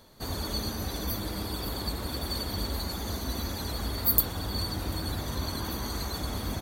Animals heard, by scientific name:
Caedicia simplex